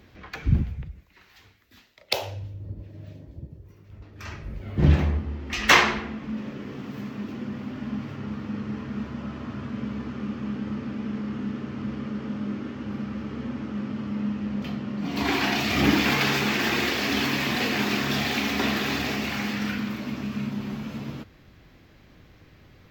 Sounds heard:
door open close, light switch, toilet flushing